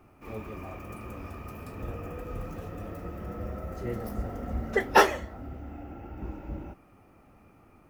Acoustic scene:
subway